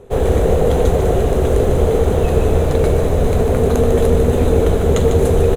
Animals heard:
unidentified bird